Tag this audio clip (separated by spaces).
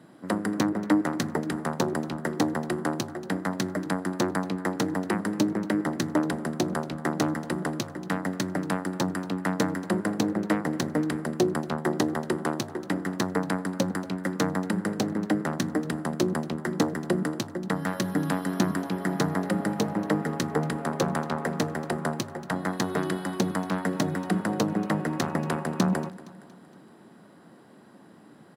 planning catchy loop mystery spacey upbeat plan groovy